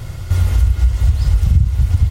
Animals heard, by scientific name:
Chorthippus biguttulus